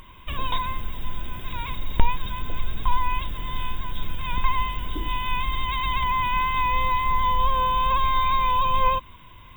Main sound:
mosquito